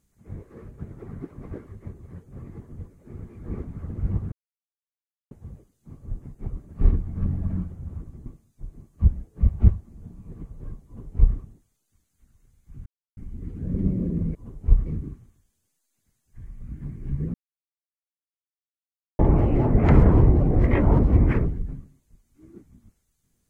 Wind Howling1
Wind howling on a windy eastern cost night. Yes, it contains lots of classic whistles and howls!